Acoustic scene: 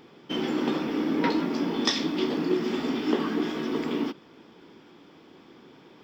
park